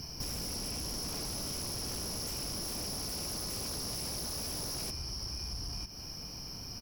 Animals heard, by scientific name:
Oecanthus fultoni